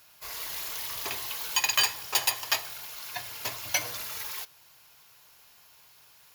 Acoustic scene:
kitchen